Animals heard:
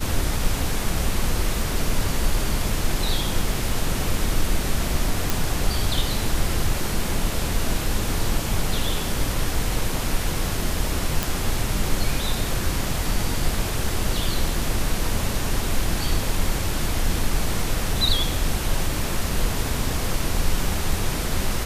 Blue-headed Vireo